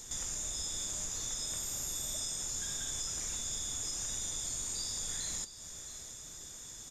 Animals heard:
Tawny-bellied Screech-Owl